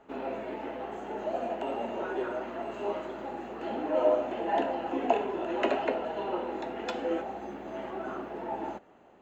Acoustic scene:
cafe